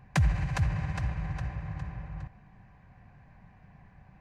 De-tuned single kick sound in FLStudio applied effects delay and chorus